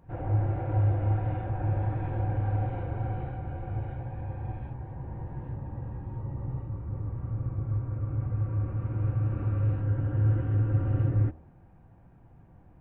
atmosphere sci-fi horror sndtrk 02
Same as the above file except reversed or turned backward.
audacity, filters, horror, processed, sci-fi, scream